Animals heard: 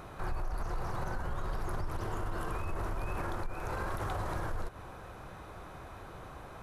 Canada Goose, Tufted Titmouse